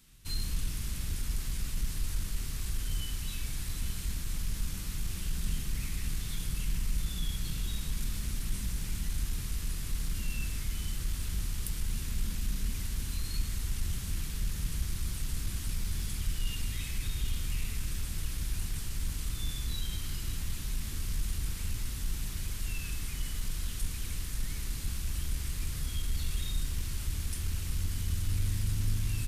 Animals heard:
Hermit Thrush